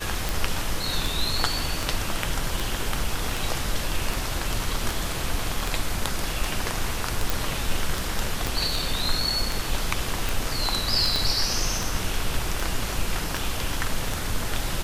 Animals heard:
Black-throated Blue Warbler, Eastern Wood pewee, Red-eyed Vireo